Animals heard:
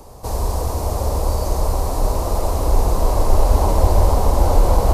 Pacific-slope Flycatcher